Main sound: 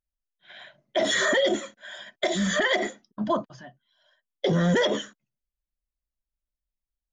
cough